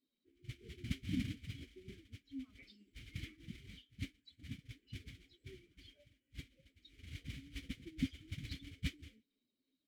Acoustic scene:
park